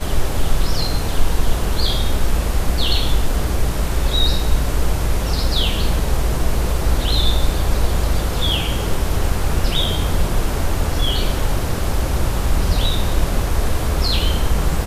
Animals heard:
Blue-headed Vireo, Ovenbird